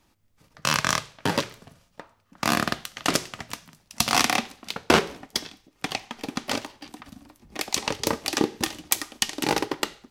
Here I'm cutting up a soda bottle with a serrated knife
bottle, knife, soda